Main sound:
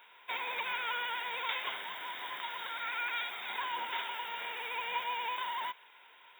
mosquito